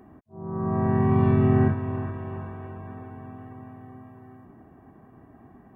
Duby sample with long tail. Dubtechno piece of puzzle